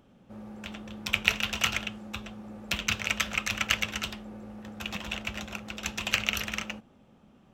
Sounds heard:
keyboard typing